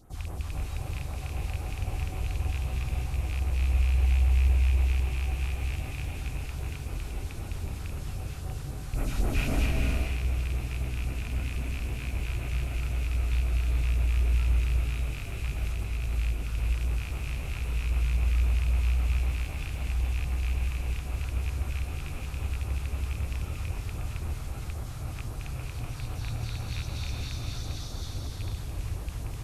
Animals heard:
American Crow, Ovenbird